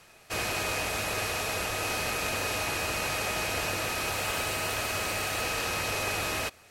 20180123 Vacuum cleaner
appliance, cleaner, drone, home, hoover, onesoundperday2018, Staubsauger, vacuum